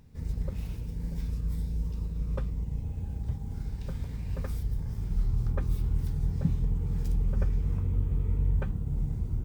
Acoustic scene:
car